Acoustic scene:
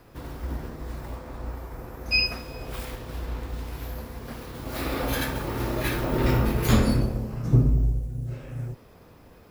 elevator